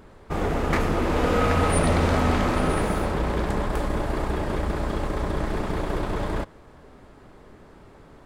A sound of the local busstation in my city. Some people are talking and busses are coming and going.